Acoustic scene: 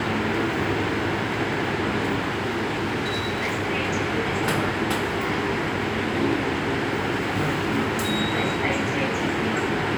subway station